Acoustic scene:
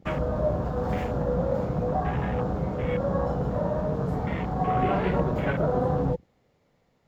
restaurant